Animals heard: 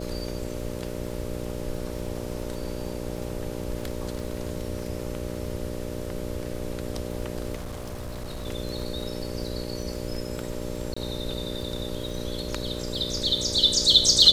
Black-throated Green Warbler, Brown Creeper, Ovenbird, Winter Wren